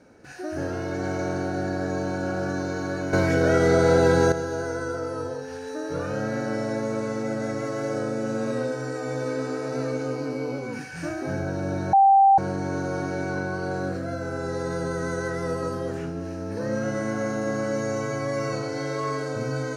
It was recorded on Cubase 5 with an AT2020 USB mic. There were about four vocal tracks
vocal harmony starting in F#. it builds up in stages and gets better towards the end. the chords are F#7, F7, A#, C#. i think it's 80bpm. apologies if not